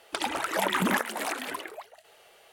Water Paddle med 011
Part of a collection of sounds of paddle strokes in the water, a series ranging from soft to heavy.
Recorded with a Zoom h4 in Okanagan, BC.
boat, paddle, splash, water, zoomh4